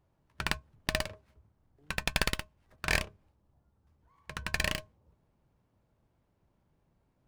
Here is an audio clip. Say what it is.
plastic gas container cap screw back on ratchet twist2
back, cap, container, gas, plastic, ratchet, screw, twist